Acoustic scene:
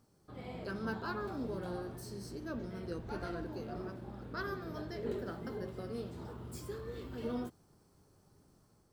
cafe